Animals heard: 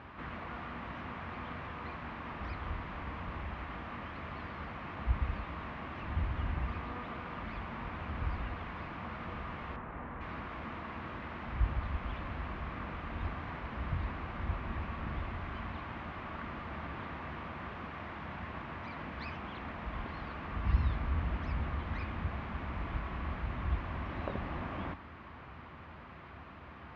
Hawaii Amakihi